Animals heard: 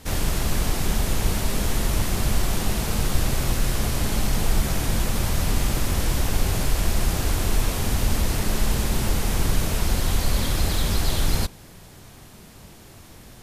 Ovenbird